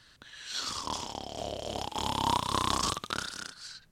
gnarly snorty sound
beatbox, bfj2, creative, dare-19, snort